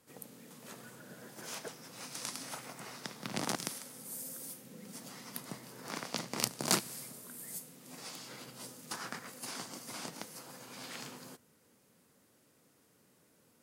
sound made excavating with a stick on the sand of a dune, along with noise of plants being uprooted / sonido producido al escarbar con un palo en la arena de una duna, y ruido de plantas al ser arrancadas
earth, excavation, field-recording, nature, sand